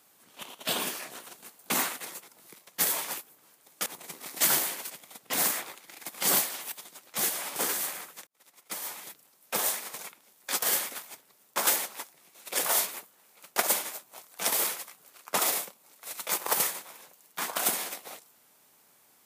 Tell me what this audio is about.
footsteps in snow
Man walking in thaw snow